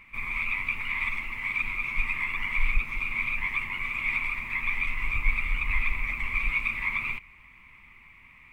Pacific Treefrogs in Mating Season
Pacific tree frogs at night during mating season in British Columbia.
Slight wind sounds and occasional noises made by a black lab readjusting her feet on the concrete :-).
Recording is mostly to the left but sometimes shifts a few degrees to the right, and the frog's build from only a few to dozens over the duration.
Captured across the street from a water filled culvert in the Southern Gulf Islands on an Olympus LS7 portable digital recorder.
animals, British-Columbia, California, croak, field-recording, frog, LS7, mating, nature, Northern-california, Oregon, pacific-chorus-frog, pacific-northwest, pacific-tree-frog, pond, Pseudacris-regilla, ribbit, spring, tree, treefrog, Washington, west-coast